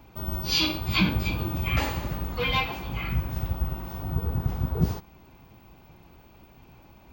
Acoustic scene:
elevator